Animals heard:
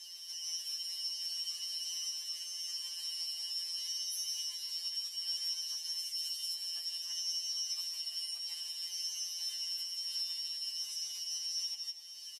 White-eared Ground-Sparrow